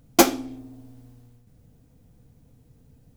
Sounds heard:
hi-hat, drum, percussion, musical instrument, music, cymbal